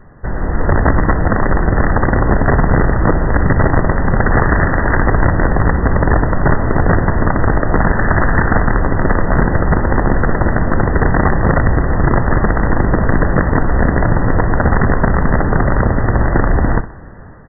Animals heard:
Downy Woodpecker